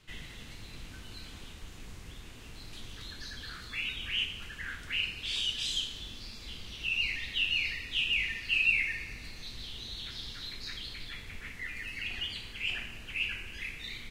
Birds in Kalopa State Park
Stereo ambient field recording of honeycreepers calling at mid-day in the koa foest in Kalopa State Park on the Big Island of Hawaii, made using an SASS. Occasional distant coqui frog calls.